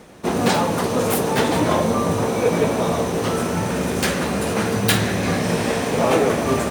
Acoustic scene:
cafe